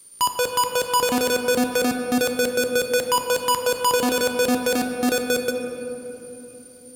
Orion Pattern 1
big, c64, chiptunes, drums, glitch, kitchen, little, lsdj, me, melody, my, nanoloop, sounds, table, today